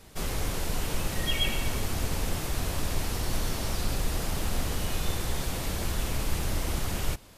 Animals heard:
Wood Thrush